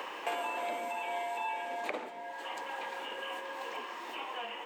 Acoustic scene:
subway